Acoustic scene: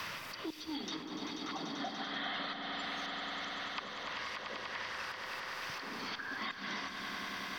elevator